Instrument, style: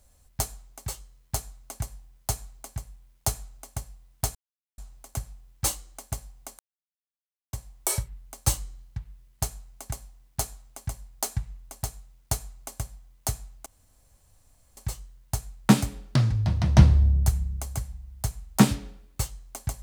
drum kit, jazz